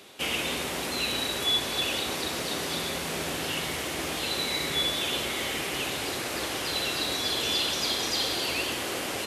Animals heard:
Black-capped Chickadee, Ovenbird, Red-eyed Vireo, Veery